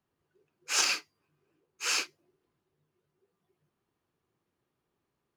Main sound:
sniff